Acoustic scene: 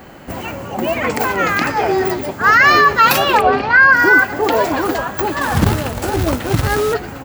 residential area